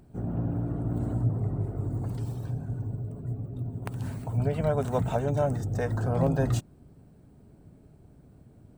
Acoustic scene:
car